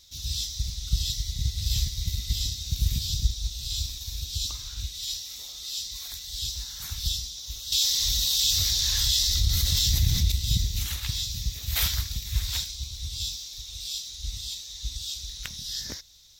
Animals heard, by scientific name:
Psaltoda plaga